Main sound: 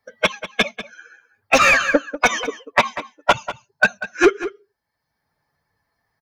cough